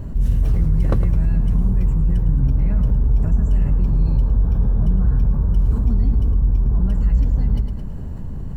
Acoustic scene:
car